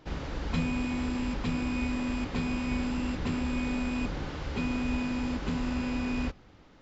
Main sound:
slide rail